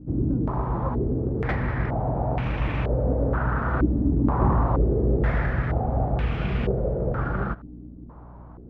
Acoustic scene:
street